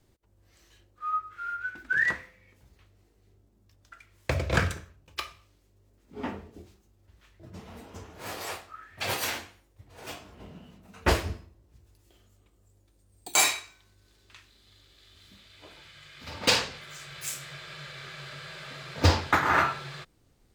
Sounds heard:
cutlery dishes, wardrobe drawer open close